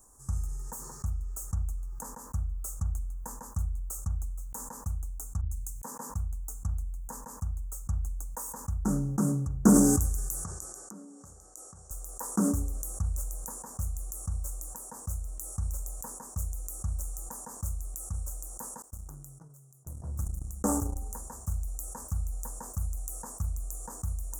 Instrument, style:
drum kit, afrobeat